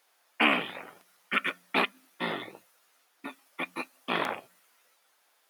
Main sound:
throat clearing